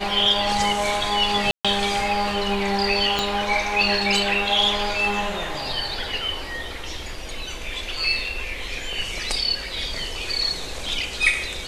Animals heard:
Apapane, Iiwi, Red-billed Leiothrix